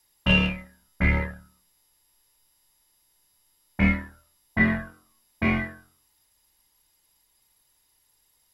hauptteil einzeln
harmonies with space between for sampling.
freehand, an1-x, syntheline, played, yamaha